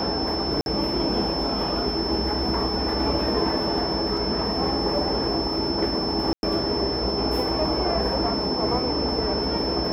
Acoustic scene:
crowded indoor